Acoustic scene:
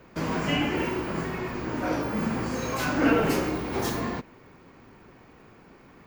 crowded indoor